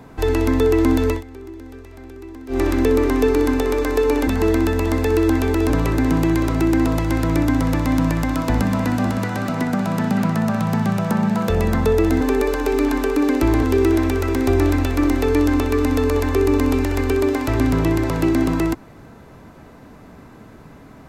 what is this
Spiral Arpeggiator by DSQT 160 bpm
Fit for DnB/Dubstep/Trap projects due to its tempo.